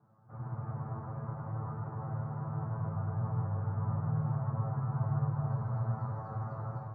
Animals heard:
Northern Cardinal, Ovenbird